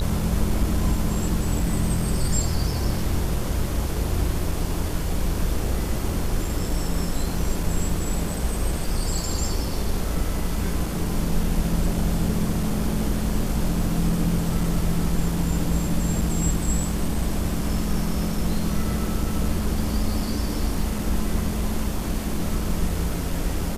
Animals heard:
Black-throated Green Warbler, Golden-crowned Kinglet, Yellow-rumped Warbler